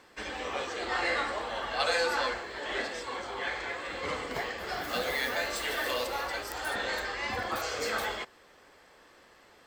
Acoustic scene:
cafe